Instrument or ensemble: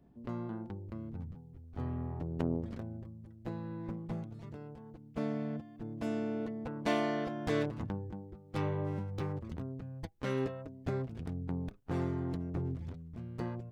acoustic guitar